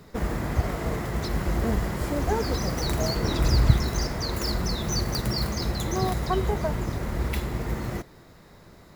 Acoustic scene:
park